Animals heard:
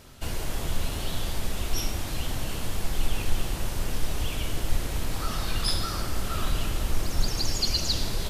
American Crow, Chestnut-sided Warbler, Hairy Woodpecker, Ovenbird, Red-eyed Vireo